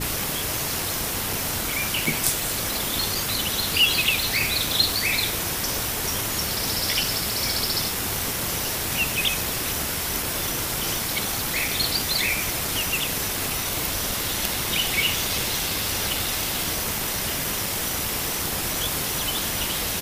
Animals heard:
Red-faced Crombec